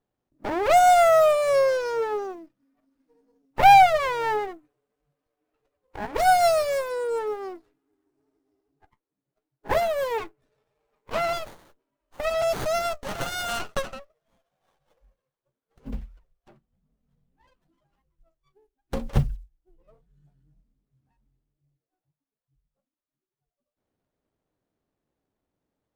This is the sound a small cartoon cartoon character would make when being exjected, shot into space or on a fun ride.
pitched, wee, high, cartoon, we, weeeeee, excited